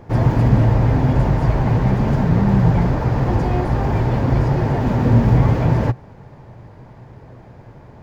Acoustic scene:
car